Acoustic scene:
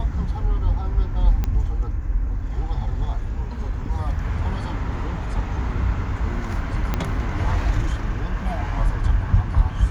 car